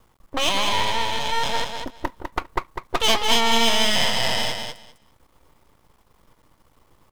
short chicken cluck